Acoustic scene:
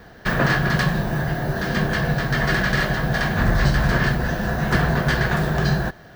elevator